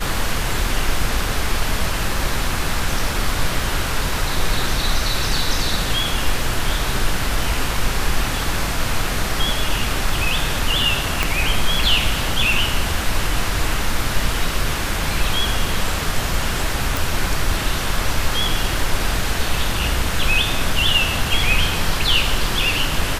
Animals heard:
Ovenbird, Red-eyed Vireo, Scarlet Tanager